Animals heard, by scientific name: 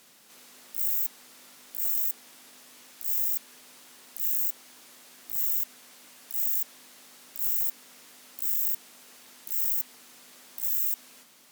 Pseudosubria bispinosa